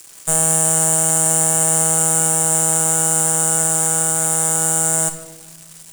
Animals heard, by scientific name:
Diceroprocta eugraphica